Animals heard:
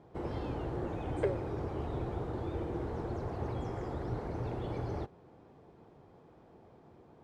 Common Yellowthroat, Gray Catbird, unidentified bird